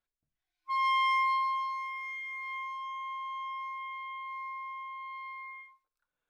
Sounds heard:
wind instrument and woodwind instrument, musical instrument, music